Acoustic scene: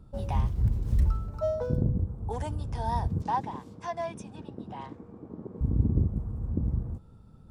car